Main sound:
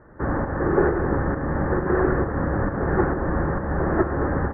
slide rail